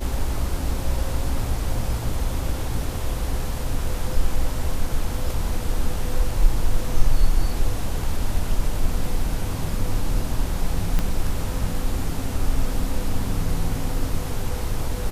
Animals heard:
Black-throated Green Warbler